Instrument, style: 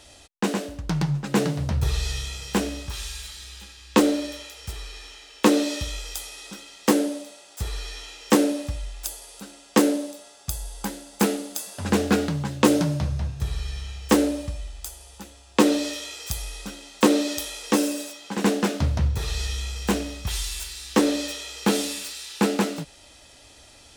drum kit, pop